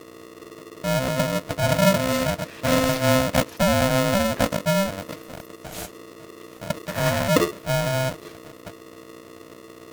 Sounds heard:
growling, dog, domestic animals and pets, animal